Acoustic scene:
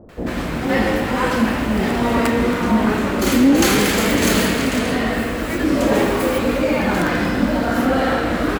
subway station